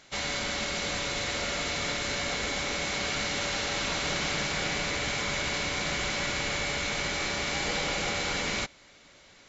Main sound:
pump